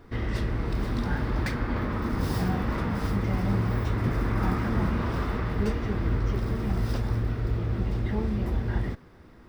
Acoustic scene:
bus